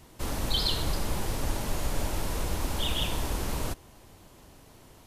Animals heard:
Red-eyed Vireo